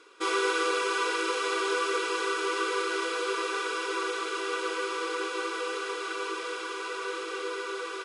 Synth with reverb artifacts
Soft Synth with a huge reverb tail made with Ubermod.
Reverb, Huge, Light, Valhalla, Synth, Ubermod, Gothic, Artifact